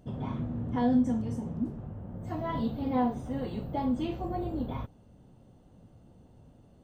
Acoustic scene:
bus